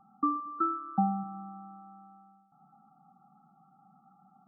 Achievement Accomplish Jingle App UI
button, lose, buttons, uix, beep, blip, clicks, menu, bleep, correct, event, win, sfx, startup, ui, game-menu, click, achievement, bloop, end, game, timer, mute, gui, application, puzzle, synth